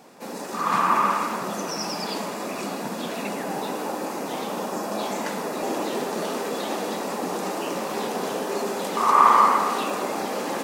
a woodpecker hammers twice
birds, field-recording, forest, nature, south-spain, woodpecker